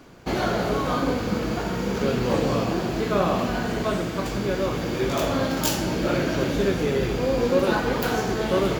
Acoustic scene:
cafe